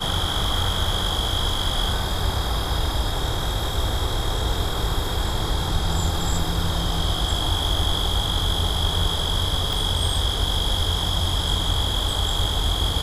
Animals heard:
Cedar Waxwing, Northern Flicker